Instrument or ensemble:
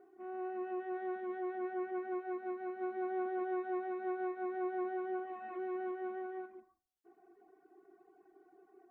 viola